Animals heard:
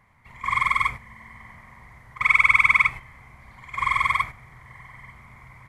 American Robin